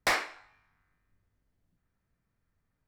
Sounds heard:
clapping, hands